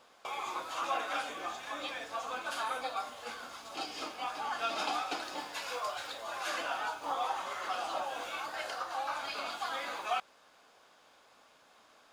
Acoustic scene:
restaurant